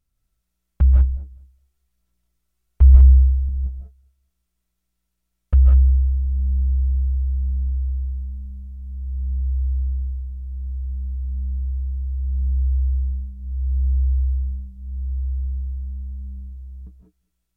Low analog tones , three durations , blip and drone